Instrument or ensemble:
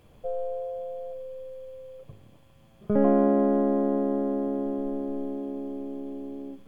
electric guitar